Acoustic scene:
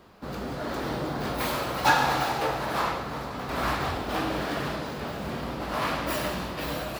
restaurant